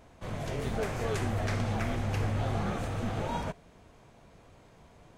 14shake it up01
Following a lead off home run, another home team batter gets a hit. There is low conversation among the crowd. This is followed by a promotion involving the crowd. Another batter is announced, and then a fan leads his own promotion, shouting "Everybody Hits"!
ambience, baseball, crowd, field-recording, league, minor